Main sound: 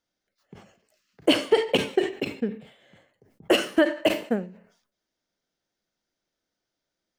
cough